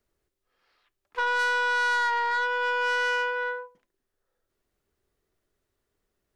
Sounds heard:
trumpet, brass instrument, musical instrument, music